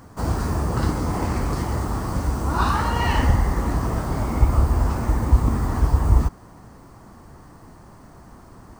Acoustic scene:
park